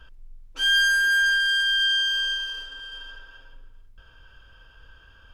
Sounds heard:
bowed string instrument, musical instrument, music